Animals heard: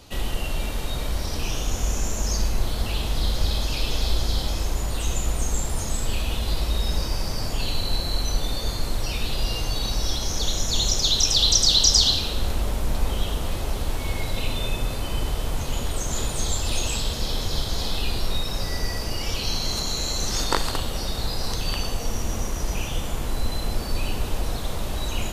Blackburnian Warbler, Hermit Thrush, Northern Parula, Ovenbird, Red-breasted Nuthatch, Red-eyed Vireo, Winter Wren